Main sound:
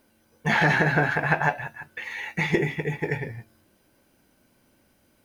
laughter